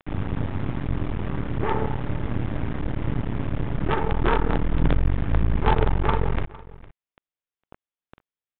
Dog barking in a sketchy neighborhood
Traffic passes as a dog barks in a sketchy neighborhood. The traffic gets quieter for a bit and then more traffic and a car with booming bass passes.
Hear all of my packs here.
bark, dog, neighborhood, noise, traffic